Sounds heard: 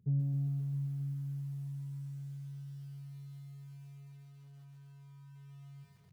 bass guitar, guitar, plucked string instrument, musical instrument, music